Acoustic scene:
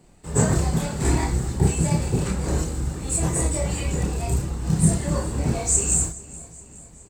subway